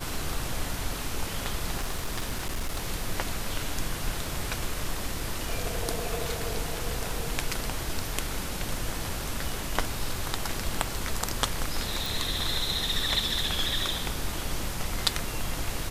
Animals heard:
Hairy Woodpecker